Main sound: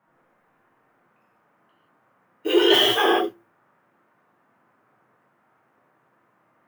sneeze